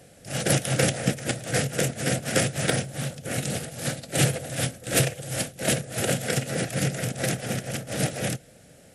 Box of Cheez-its